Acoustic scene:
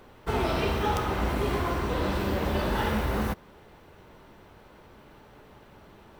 subway station